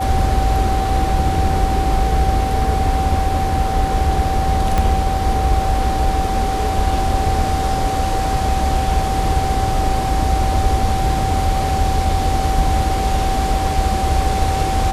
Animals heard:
Song Sparrow